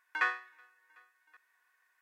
eventsounds2 - HighBleeps 4
I made these sounds in the freeware midi composing studio nanostudio you should try nanostudio and i used ocenaudio for additional editing also freeware
intros, startup, intro, game, event, desktop, blip, effect, bootup, sound, application, clicks, click, sfx, bleep